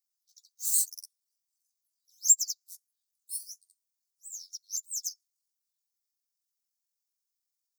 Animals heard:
Superb Starling